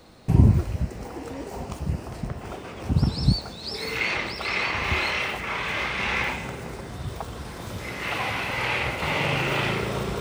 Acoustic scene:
residential area